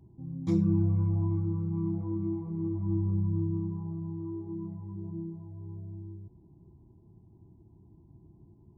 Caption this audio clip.
Hypo-Strings-150bpm
Low-budget Synth-String loop.
Nothing special.
FL Studio - Sytrus.
11. 12. 2015.
electronic, loop, string, synth, synthesizer